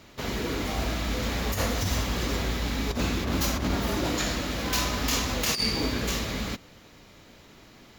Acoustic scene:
cafe